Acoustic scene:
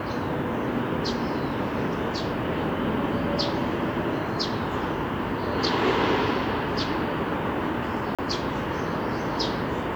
residential area